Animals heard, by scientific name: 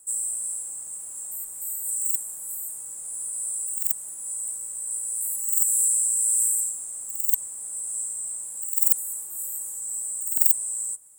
Euchorthippus elegantulus